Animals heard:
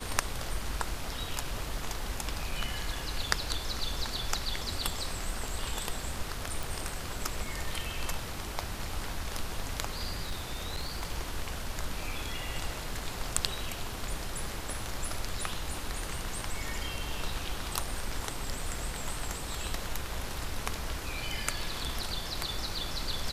Black-and-white Warbler, Eastern Wood pewee, Ovenbird, Red-eyed Vireo, Unknown, Unknown Mammal, Wood Thrush